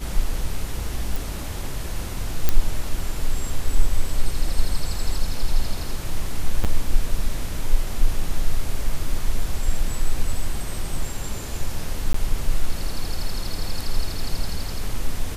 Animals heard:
Dark-eyed Junco, Golden-crowned Kinglet